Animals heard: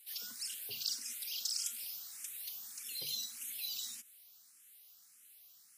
White-browed Sparrow-Weaver, White-headed Buffalo-Weaver